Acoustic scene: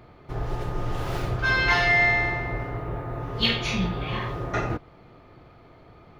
elevator